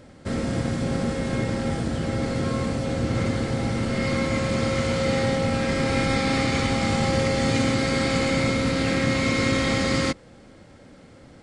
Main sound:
vacuum cleaner